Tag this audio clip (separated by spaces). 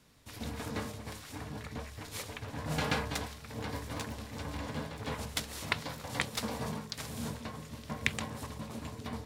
metal rocks rolling rumble